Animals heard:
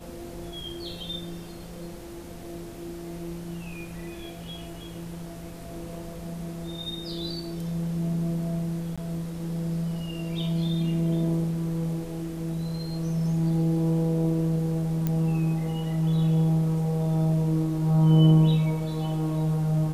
Hermit Thrush